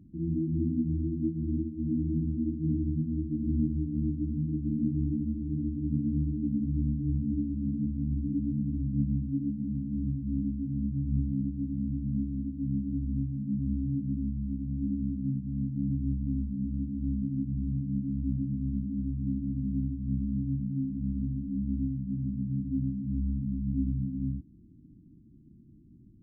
sound literally drawn, in the application Phonogramme, by Vincent LeBros
fft, metasynthesis, spooky